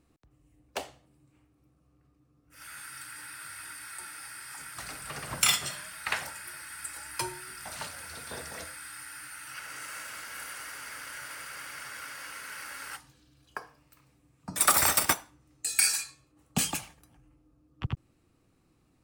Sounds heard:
cutlery dishes, light switch, running water